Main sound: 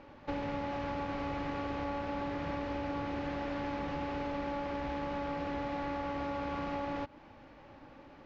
fan